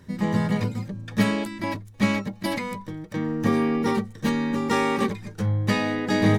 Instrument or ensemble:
acoustic guitar